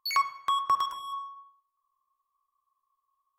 Just some more synthesised bleeps and beeps by me.